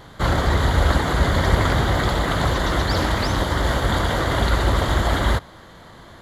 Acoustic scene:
park